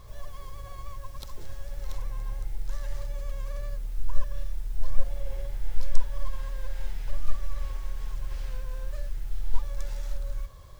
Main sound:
mosquito